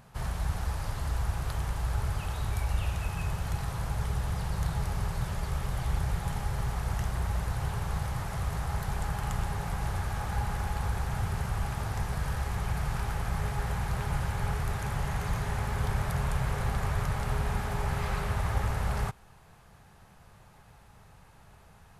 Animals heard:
Baltimore Oriole